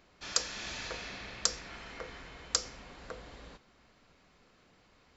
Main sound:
valve